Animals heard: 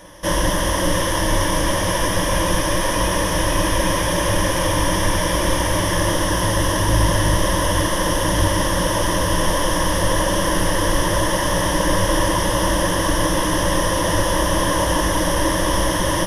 Northern Flicker